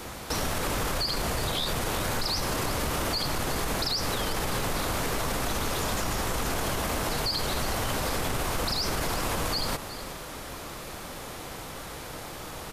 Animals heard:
Dusky Flycatcher, MacGillivray's Warbler